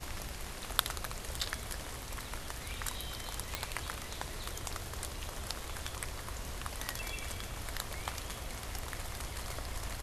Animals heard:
Northern Cardinal, Wood Thrush